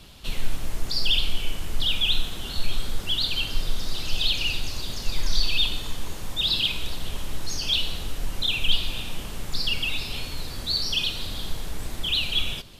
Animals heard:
Eastern Wood pewee, Ovenbird, Red-eyed Vireo